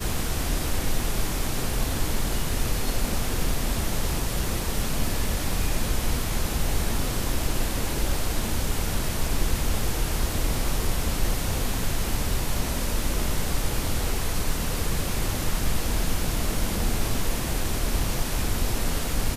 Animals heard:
Hermit Thrush